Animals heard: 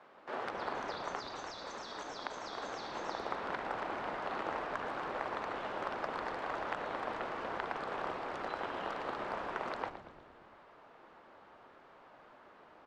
Ovenbird, Red-eyed Vireo